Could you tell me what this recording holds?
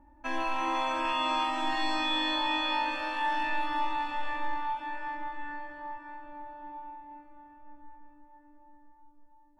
A little B-movie melody made with an Alesis Ion and processed through Alchemy. There is much more room for adding your own effects, so have at it!